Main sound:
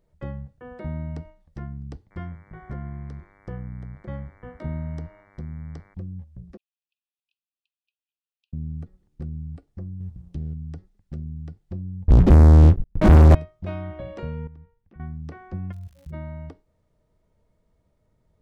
piano